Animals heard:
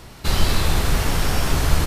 Black-throated Green Warbler, Ovenbird